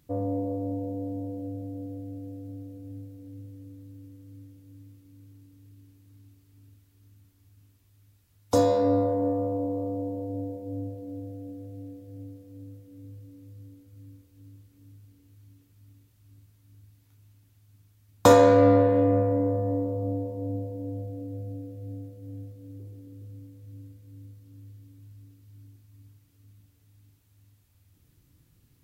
knock pot cover heavy
test my recorder by cellphone and pot cover
bang, hit, kitchen, lid, metal, pot, stainless, steel